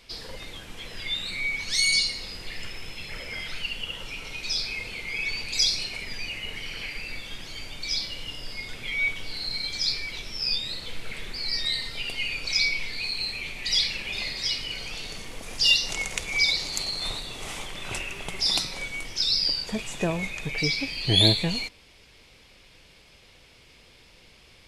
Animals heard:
Apapane, Hawaii Akepa, Hawaii Creeper, Iiwi, Red-billed Leiothrix